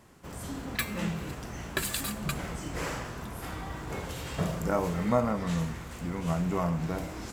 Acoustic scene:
restaurant